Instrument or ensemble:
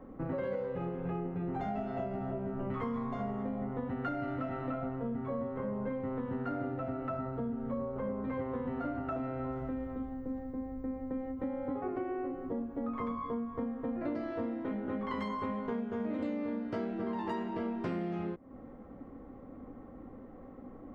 solo piano